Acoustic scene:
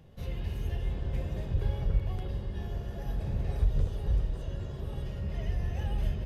car